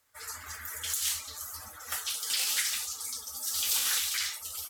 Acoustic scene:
restroom